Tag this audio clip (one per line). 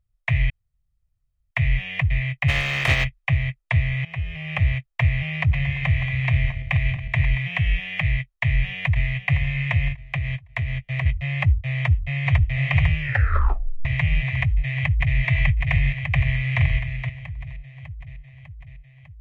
fruityloops
beat